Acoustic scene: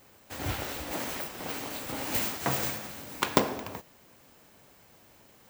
elevator